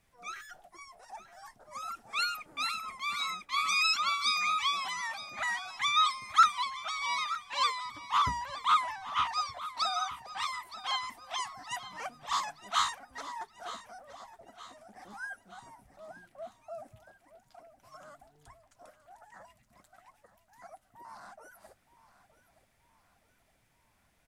young leonbergs
young dog (leonbergs) just born (H4n)
bark, young